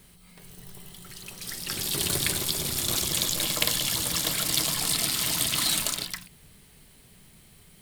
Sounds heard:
sink (filling or washing), water tap and faucet, domestic sounds and home sounds